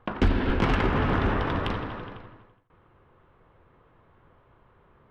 building collapse05 loud
made by recording emptying a box of usb cables and various computer spares/screws onto the floor then slowing down.. added bit of reverb
building, rubble, collapse